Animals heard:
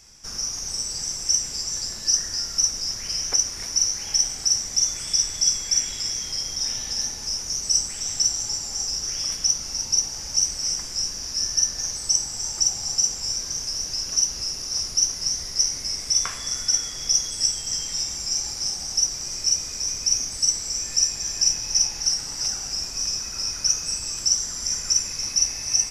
Amazonian Grosbeak, Little Tinamou, Plumbeous Antbird, Ruddy Pigeon, Screaming Piha, Thrush-like Wren